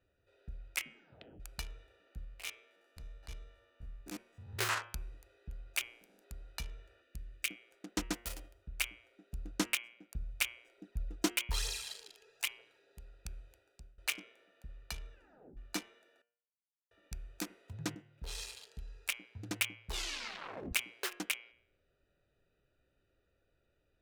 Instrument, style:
drum kit, blues